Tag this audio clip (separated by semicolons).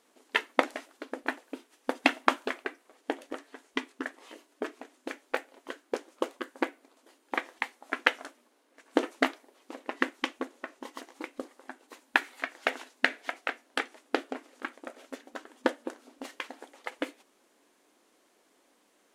Action; Battle; Fight; Foley; Shoes; Shuffle; War